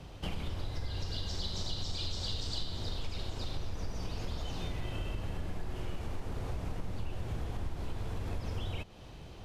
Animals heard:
Chestnut-sided Warbler, Ovenbird, Red-eyed Vireo, Wood Thrush